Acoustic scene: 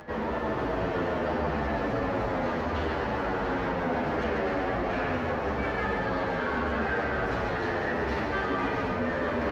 crowded indoor